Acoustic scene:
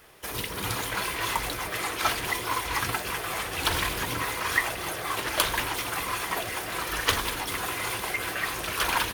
kitchen